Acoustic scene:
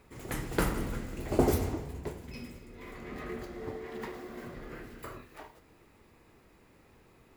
elevator